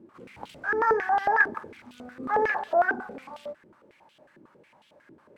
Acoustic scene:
restaurant